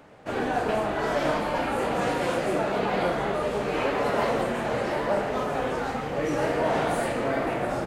crowd int medium restaurant gallery museum theatre lobby active echo
restaurant, gallery, int, medium, theatre, echo, China, crowd, museum, active, lobby